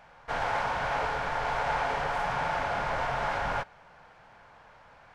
Ambience Train 2
It is taken inside the local train during the journey.